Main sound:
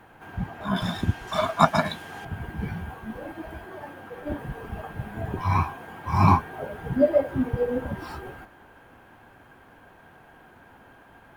throat clearing